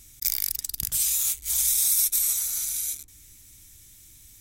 perc-monkey-guiro
Toy monkey sounds like a guiro. Recorded at audio technica 2035. The sound was little bit postprocessed.
toy, guiro, perc, percs